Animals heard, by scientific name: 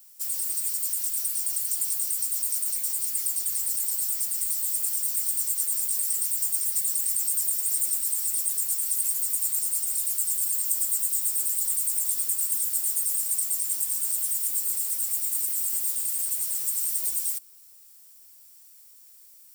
Decticus albifrons